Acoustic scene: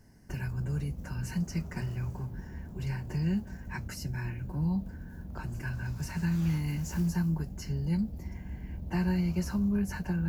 car